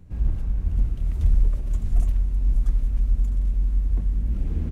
01 car sequence
car sequence (multiple points of view)